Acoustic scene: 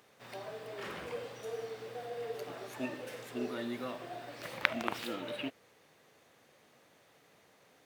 restaurant